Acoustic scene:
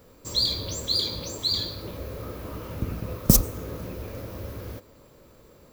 park